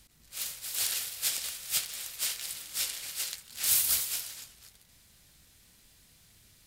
cartoon peek behind bush
cartoon style footsteps and peeking through bushes